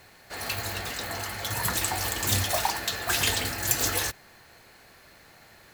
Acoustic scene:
kitchen